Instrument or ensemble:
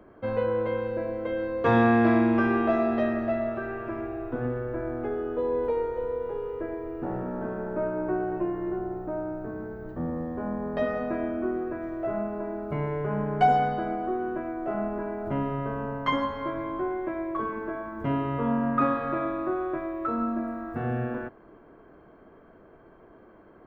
solo piano